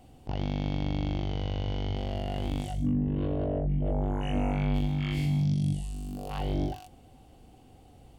A bass to squelch thine face wyth.
big, electronic, formant, massive, talk, crispy, evolving, sub, wobble, morphing, talking, weird, bass, vowel, dub, dubstep, distorted, full-on, harsh, voice, gnarly, effect, robotic, huge, low, crunchy, wobbles